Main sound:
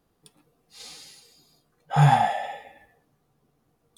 sigh